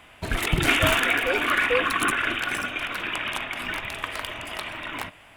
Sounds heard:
toilet flush, domestic sounds and home sounds